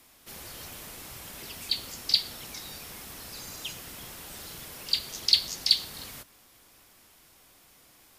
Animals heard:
Gray-backed Camaroptera, Scarlet-chested Sunbird